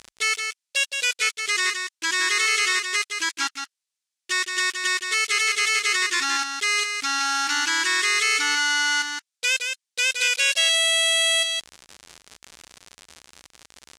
pesh-marvin
theme for a klezmer song with a fake clarinet